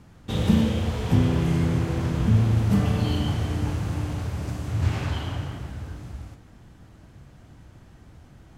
life in an HDB
city-life, government-housing, outside-apartment